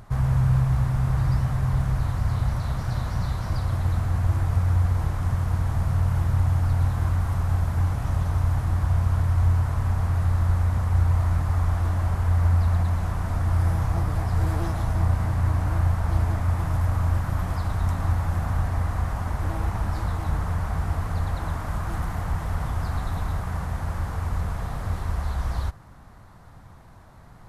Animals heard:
American Goldfinch, Ovenbird